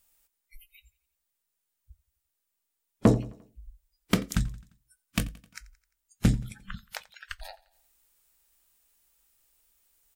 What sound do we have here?
Bouger truc - denoisé
Playing with my phone to imitate the sound of someone playing or analyzing a thing.
Recorded with a Zoom H2N - denoised with audacity